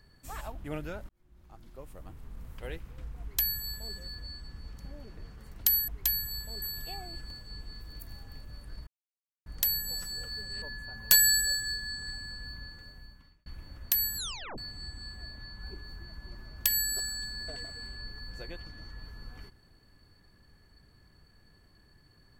Student dinging their bike bell on request
bicycle, bike, field-recording, outside, bell, ring, ding, cycle